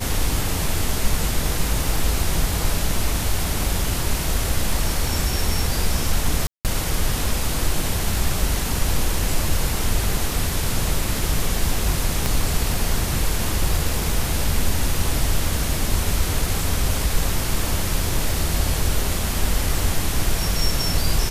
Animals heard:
Black-throated Green Warbler